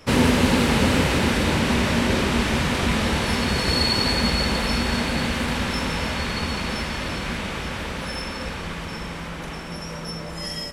Recorded at Warszawa Stadion railway station, Poland with Zoom H4n internal mics.